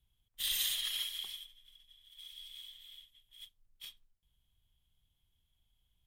A bicycle pump recorded with a Zoom H6 and a Beyerdynamic MC740.